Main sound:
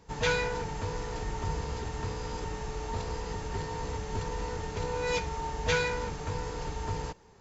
slide rail